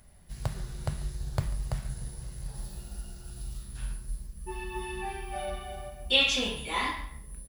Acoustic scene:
elevator